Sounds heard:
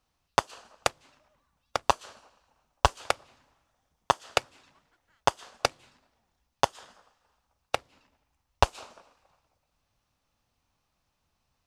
fireworks, explosion